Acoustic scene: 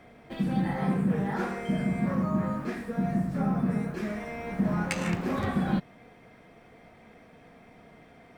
cafe